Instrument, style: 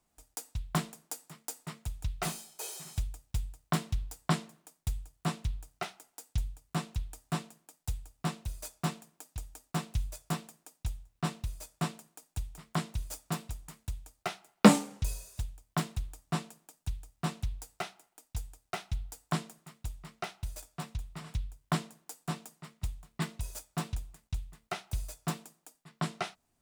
drum kit, funk